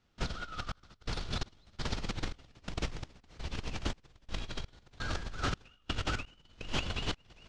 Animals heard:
American Crow, Chipping Sparrow, Great Crested Flycatcher, Red-eyed Vireo, Unknown